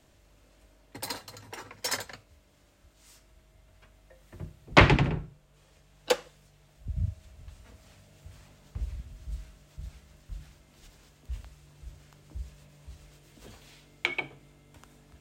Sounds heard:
cutlery dishes, footsteps, light switch, wardrobe drawer open close